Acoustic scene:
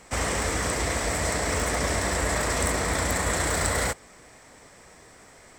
street